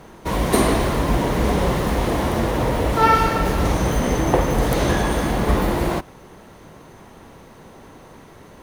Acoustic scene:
subway station